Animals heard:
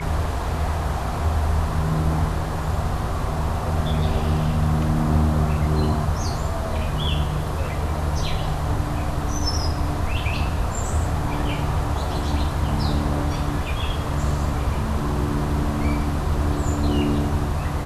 Gray Catbird, Red-winged Blackbird